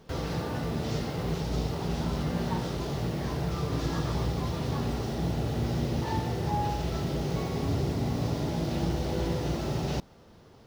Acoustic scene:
elevator